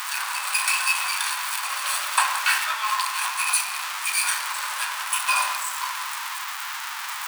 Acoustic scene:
elevator